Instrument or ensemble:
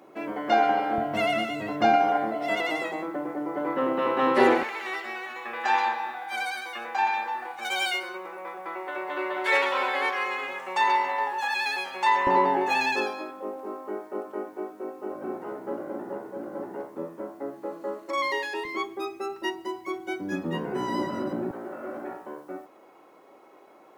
accompanied violin